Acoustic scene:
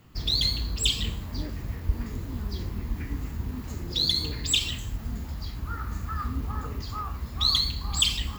park